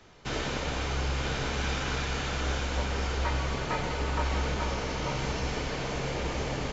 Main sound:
fan